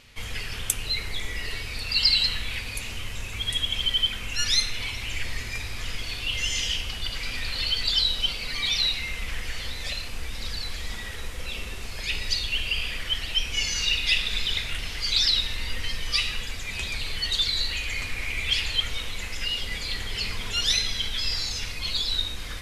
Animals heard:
Apapane, Hawaii Akepa, Hawaii Amakihi, Hawaii Creeper, Iiwi, Warbling White-eye